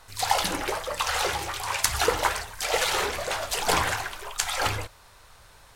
11 Swimming - Slow 02
Slow, Hands, Sport, Swimming, Pansk, CZ, Panska, Czech